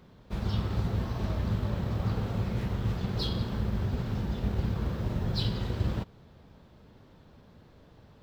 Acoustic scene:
residential area